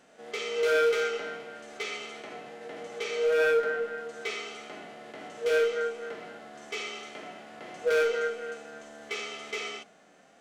3darkboys bsides
recorded this at friends haunted house. paranormal activity is present on tape. use with caution.
ambient, distortion, talking, guitar, electronic, ms20, downtempo, ghost, creepy, garbage, steve, sad, beat, paranormal, rubbish, recorder, funny, electro, brule, birthday